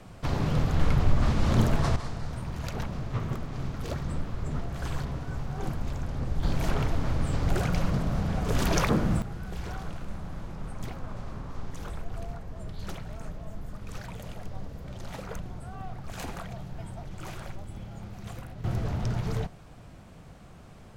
160609 08 Mirante com Banco
Nome do Arquivo: 160609_08
Longitude: - 38.96769986
Latitude: - 12.60279836
Elevação: 4 m
Local: Cás em frente ao Tiro de Guerra
Bairro: Centro
Data: 10\06\16
Hora: 10:16
Descrição: Cás Rio Enchendo
Gravador: Sony D50
Tags (palavras-chave): Cachoeira Cás Rio enchendo
Duração: 02:00
Autor: Gilmário e Wesley
rio, brasil, Cachoeira, field-recording, brazil, water, river